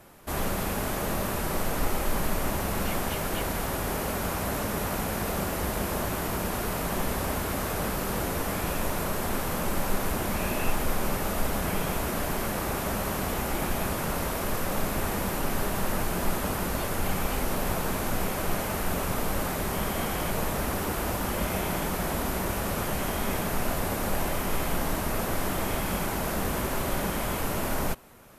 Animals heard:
Clark's Nutcracker